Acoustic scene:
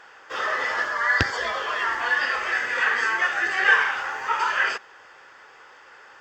crowded indoor